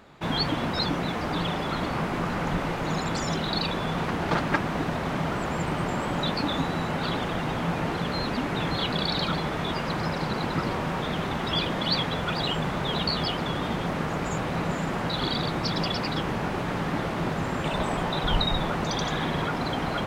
01.Morning-in-Staffin
Early morning in Staffin. We hear Robins and Blackbirds, crows and barking dog its voice echoes off the cliffs of Quiraing. Faint tricklin gof water in the boggy meadow. Distant voice of a conversation and people getting in a car at the end of the recording.